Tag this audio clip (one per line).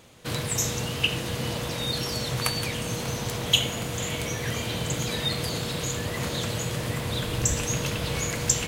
spring
town-sounds
birds
field-recording
morning
waking-up
april-morning
starling